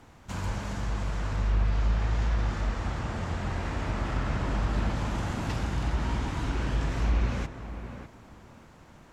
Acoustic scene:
residential area